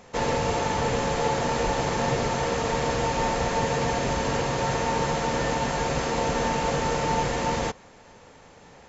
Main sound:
fan